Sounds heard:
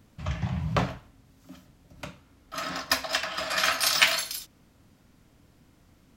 keychain, wardrobe drawer open close